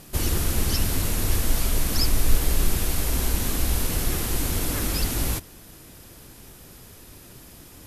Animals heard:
Erckel's Francolin, Hawaii Amakihi